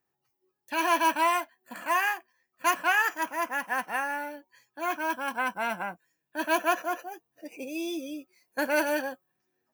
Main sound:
laughter